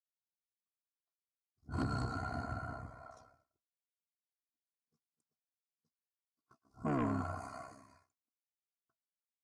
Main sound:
sigh